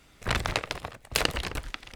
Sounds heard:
crumpling and crinkling